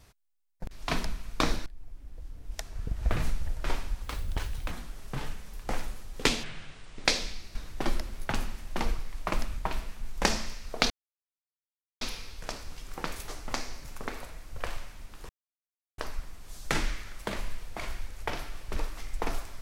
This is a percussive sound produced when down stairs. This sound was recorded in the library of UPF.
down, campus-upf, UPF-CS13, downstairs